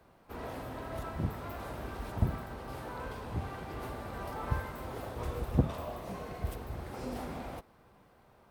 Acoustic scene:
subway station